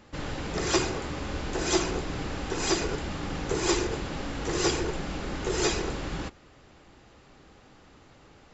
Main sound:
slide rail